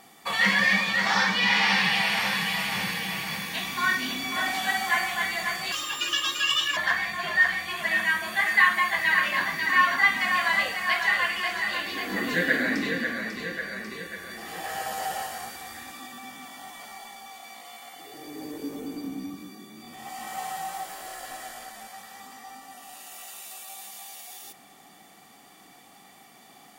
A kinda spooky and experimental ambient sounds, could be something specific or broad and there are different parts to single out or crop.
-Sputnik